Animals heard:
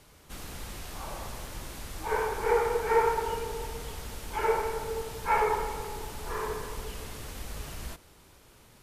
American Robin